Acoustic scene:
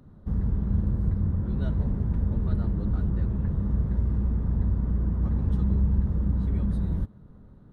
car